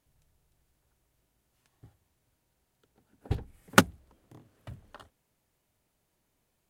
Audi A3 open:close door internal
close, audi, door, open, internal